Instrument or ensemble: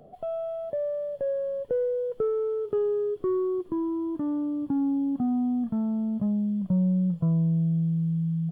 electric guitar